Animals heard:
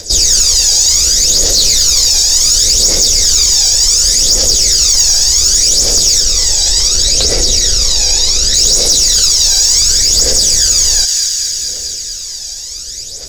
Buff-throated Woodcreeper